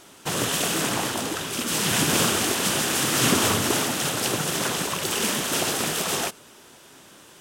Sailing boat, bow wave (close perspective)
Bow wave of a ~8m sailing boat in calm water, close micing. No sounds from the sail (could just as well be a motor boat depending on what you layer the sound with ;) )
There is also recording with a more distant perspective of the bow wave.
boat, bow-wave, close, sailing, sailing-boat, sea, water, waves